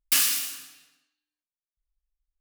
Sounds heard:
hi-hat, cymbal, percussion, musical instrument, music